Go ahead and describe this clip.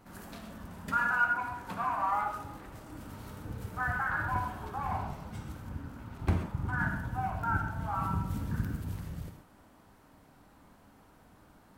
city sounds of selling overwinter vegatables
Dec 8, 2016.
Recorded in NorthEast China, with my Samsung Galaxy S7
china, city, field-recording, people, selling, voice, winter